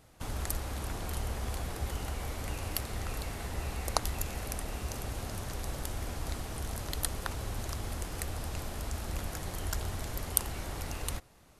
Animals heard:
Northern Cardinal